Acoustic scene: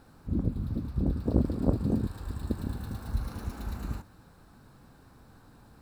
residential area